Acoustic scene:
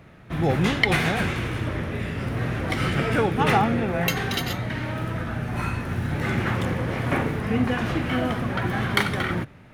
crowded indoor